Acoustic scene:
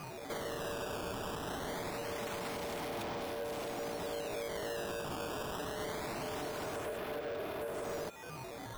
residential area